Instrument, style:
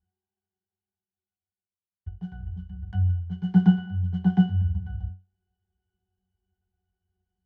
drum kit, pop